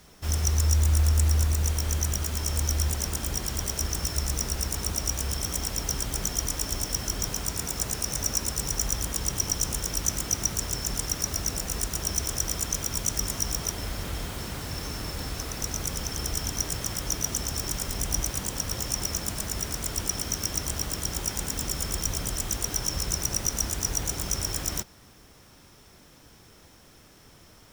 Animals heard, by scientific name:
Gryllodes sigillatus